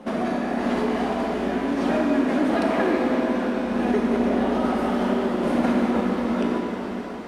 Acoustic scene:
restaurant